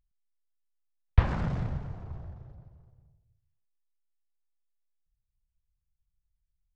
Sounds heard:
explosion